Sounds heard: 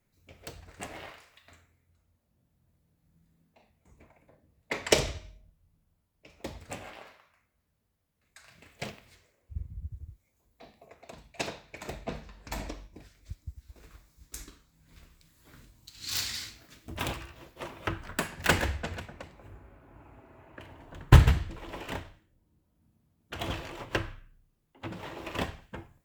door open close, footsteps, window open close